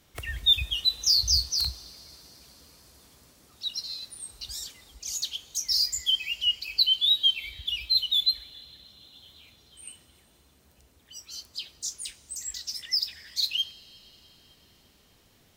Ornitologia Montserrat 01
Bird songs on the Montserrat hillside in the Cove Salnitre on the 12th of July July 2020 recorded with the mobile recorder
field-recording, nature, birds, birdsong, morning, bird, singing, whistles, spring, forest